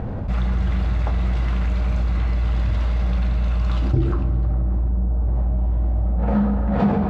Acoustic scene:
restroom